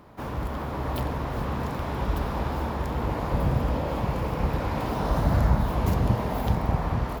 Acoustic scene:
street